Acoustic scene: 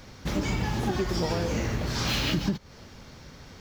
restaurant